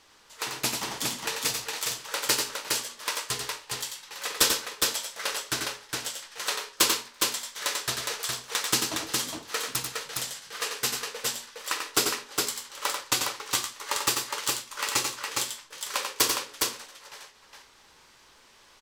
NERF Gun Toy
Shooting a nerf gun (Nerf N-Strike Maverick REV-6), most of the shots fail. Then spinning the plastic barrel.
Recorded with Zoom H2. Edited with Audacity.
playing, fail